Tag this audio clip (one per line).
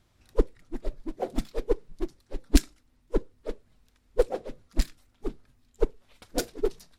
whooshes
high